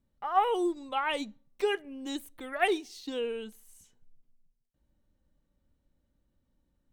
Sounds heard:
human voice